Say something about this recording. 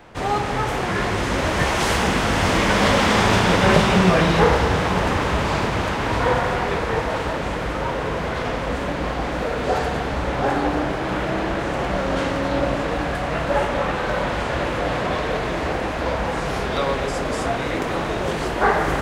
Place Soundsphere
A Bruxelles place, a Wednesday evening.
ambience, ambient, background, field-recording, soundscape